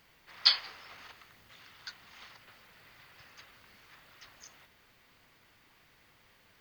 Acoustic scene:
elevator